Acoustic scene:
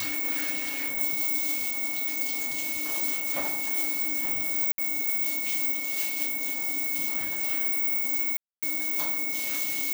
restroom